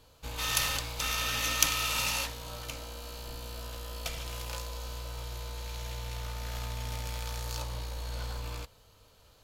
Seamstress' Straight Knife Machine
Recorded at Suzana's lovely studio, her machines and miscellaneous sounds from her workspace.
Knife, Machinewav, Seamstress, Straight